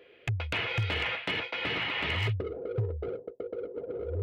20140306 attackloop 120BPM 4 4 Acoustic Kit Distorted loop1f
This is a loop created with the Waldorf Attack VST Drum Synth. The kit used was Acoustic Kit and the loop was created using Cubase 7.5. The following plugins were used to process the signal: AnarchRhythms, StepFilter (2 times used), Guitar Rig 5, Amp Simulater and iZotome Ozone 5. Different variations have different filter settings in the Step Filter. 16 variations are labelled form a till p. Everything is at 120 bpm and measure 4/4. Enjoy!
granular, rhythmic, 120BPM, distorted, beat, electro, loop, dance, electronic, drumloop, filtered